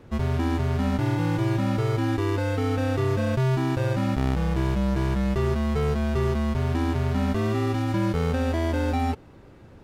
Test Loop 02
short test loop
Thank you for the effort.